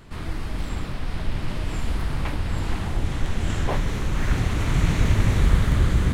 porto 22-05-14 waves during a storm, wind, walking
Breaking waves in a stormy day with wind, sand beach. Walking away with changes in soundscape
atlantic, beach, binaural, field-recording, ocean, rock, sand, sea, sea-side, spring, storm, surf, tide, water, wave, waves, wind